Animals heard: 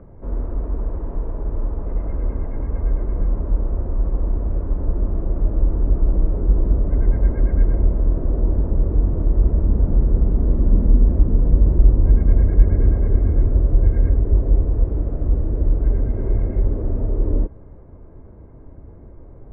White-breasted Nuthatch